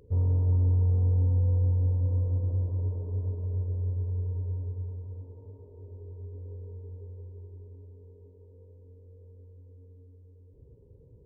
the entrance to hell minus the diabolical screaming and torment